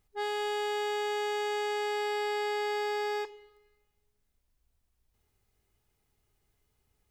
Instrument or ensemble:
accordion